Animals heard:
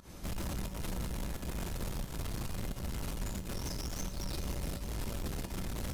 Brown Creeper